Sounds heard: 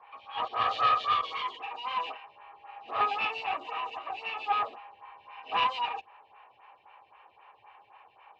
screech